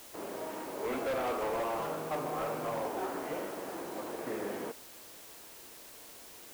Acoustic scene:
subway station